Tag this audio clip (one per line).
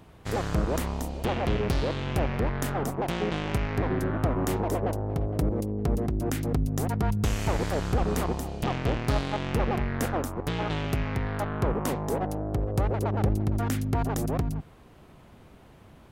130bpm
Db
loop
major
music
reasonCompact